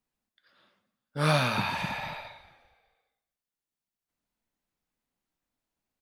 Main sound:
sigh